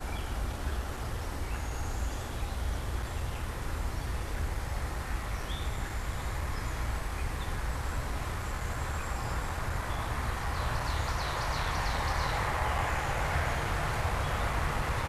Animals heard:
Ovenbird